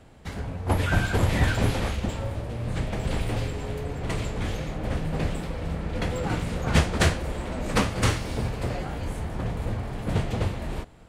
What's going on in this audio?
Old surface car crosses the street.
Recorded 2012-09-25 02:15 pm.
AB-stereo